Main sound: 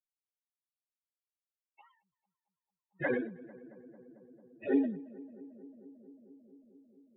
throat clearing